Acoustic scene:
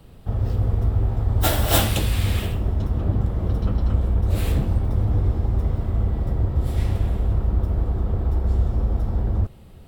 bus